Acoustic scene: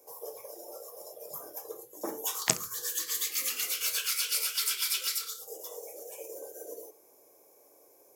restroom